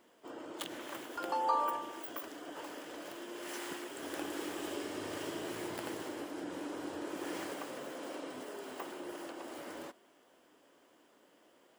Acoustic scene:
car